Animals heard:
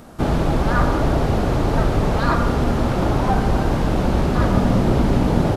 Canada Goose